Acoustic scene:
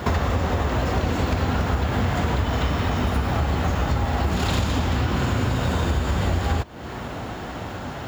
subway station